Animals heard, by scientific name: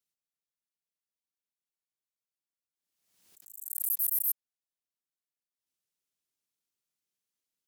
Callicrania ramburii